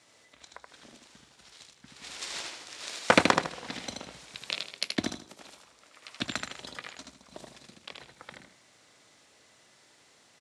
rocks fall with leaf rustle 3
Foley SFX produced by my me and the other members of my foley class for the jungle car chase segment of the fourth Indiana Jones film.
fall, leaf, rocks, rustle